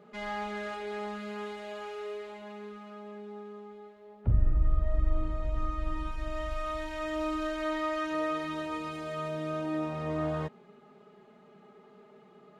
Cinematic Music-07
Cinematic, Film